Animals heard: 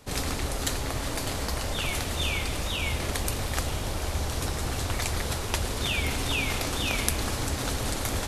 Tufted Titmouse